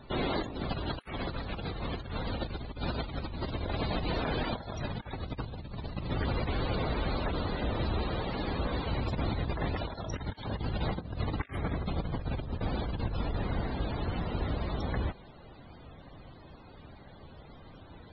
Padlocked Gate on Stormy Night
This is the sound of large wooden gates padlocked together with a chain, shifting about in the strong wind.
Dragged, Padlock, Weather, Wooden-gate